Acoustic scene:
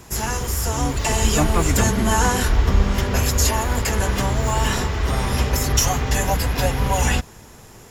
car